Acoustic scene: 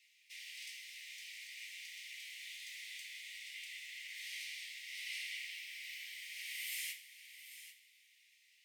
subway